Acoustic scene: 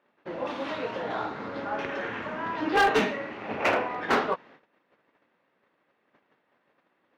cafe